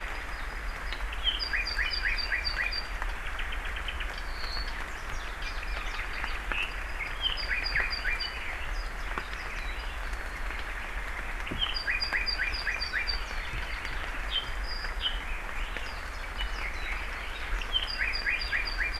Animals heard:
Apapane, Hawaii Elepaio, Red-billed Leiothrix, Warbling White-eye